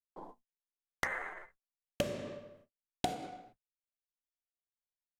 corkscrew mix
uncorking several bottles of wine
bottle, opening